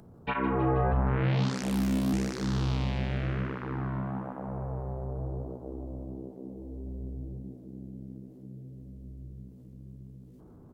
C2 Morph Bass 2
Recorded with Volca FM and Microbrute, processed with DOD G10 rackmount, Digitech RP80 and Ableton
soundscape, pad, sample, space, bass, ambient